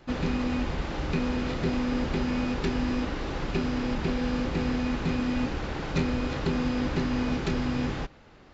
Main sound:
slide rail